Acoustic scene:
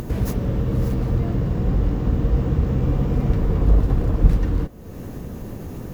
car